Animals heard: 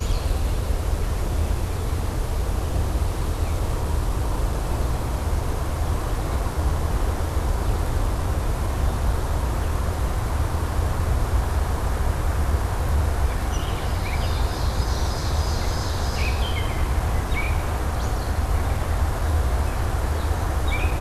Gray Catbird, Ovenbird